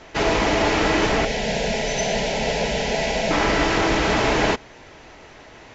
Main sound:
fan